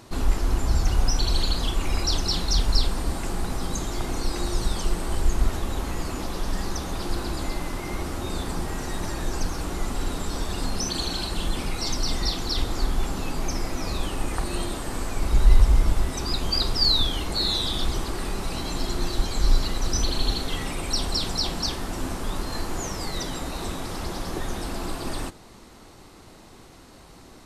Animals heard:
House Wren, Rufous-collared Sparrow